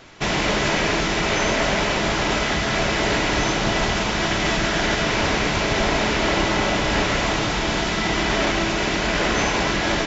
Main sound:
fan